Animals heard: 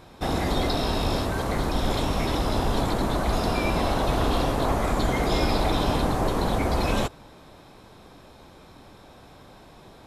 Red-winged Blackbird